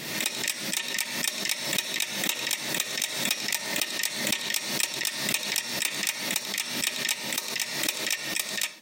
20090405.clock.mono.reverb
clock ticking. Sennheiser MKH 60 into Shure FP24 preamp, Edirol R09 recorder
clock, machine, tic, time, timer